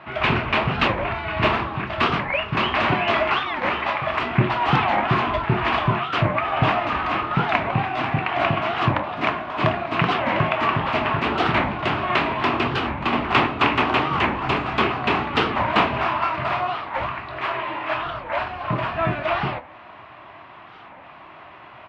17 September global day angainst-monsanto. This was recorded in front of Monsanto´s office in Argentina.